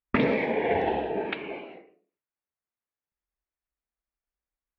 Shadow Spell Dark Magic
dark, evil, magic, magical, magician, rpg, shadow, skill, spell, witch, wizard